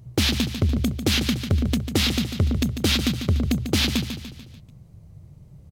TR-606 (Modified) - Series 2 - Beat 08
Beats recorded from my modified Roland TR-606 analog drummachine